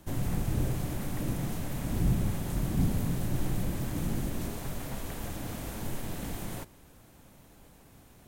rain thunder2
thunderstorm, thunder-roll, thunder-storm, thunder, strike, storm, field-recording, lightning, thunder-clap, rain, weather